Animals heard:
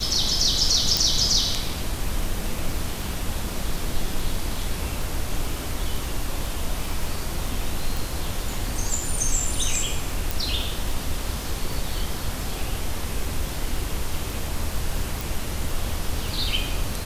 Black-and-white Warbler, Eastern Wood pewee, Ovenbird, Red-eyed Vireo